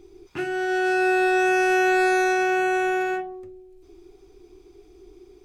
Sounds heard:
bowed string instrument, musical instrument, music